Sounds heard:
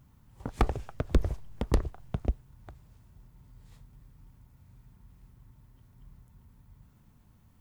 walk and footsteps